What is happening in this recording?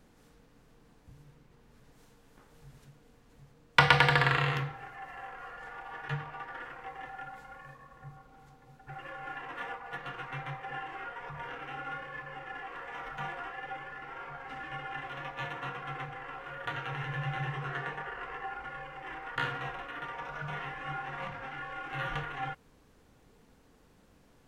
Ball on table
I recorded this for a pinball game I worked on. It's multiple sounds of a marble being dropped onto a hard table and rolling around. It's meant to simulate the sound of a pinball being put into play on a pinball table. Enjoy!
Pinball-roll, Marble, Clack, Drop, Multiple-drops, Pinball, Rolling, Multiple-rolls, Sharp, Marble-on-table, marble-bounce